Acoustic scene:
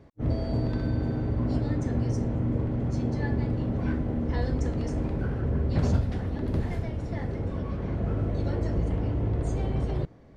bus